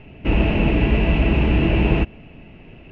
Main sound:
fan